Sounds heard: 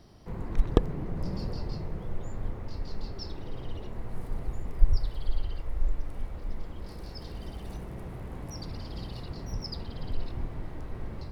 bird vocalization and bird call and bird song, bird, wild animals, animal